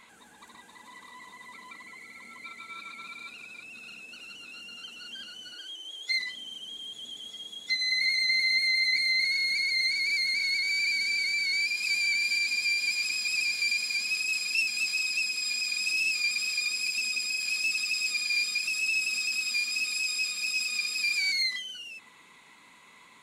HOME KITCHEN KETTLE WHISTLE
hiss, home, house, kettle, kitchen, whistle